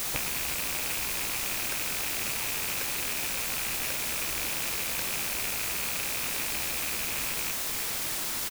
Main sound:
valve